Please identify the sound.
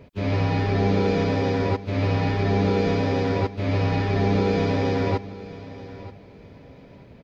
Drive on lawnmower reverse more robotic
Sound recording of a ride-on-lawnmower that has been processed to give it a sound-design quality.